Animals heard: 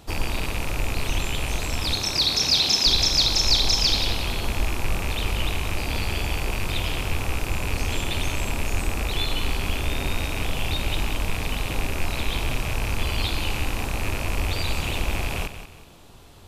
Black-throated Green Warbler, Blackburnian Warbler, Eastern Wood pewee, Ovenbird, Red-eyed Vireo